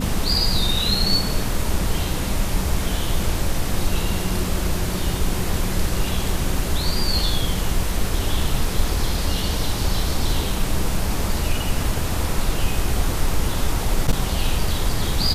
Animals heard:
Eastern Wood pewee, Ovenbird, Red-eyed Vireo